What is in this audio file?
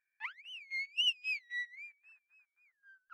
sonokids-omni 24
funny, sound-effect, electro, weird, beep, analog, electronic, filter, analogue, sonokids-omni, comedy, moog, fx, speech, ridicule, synthesizer, cartoon, toy, game, lol, happy-new-ears, synth, strange, bleep, fun, abstract, soundesign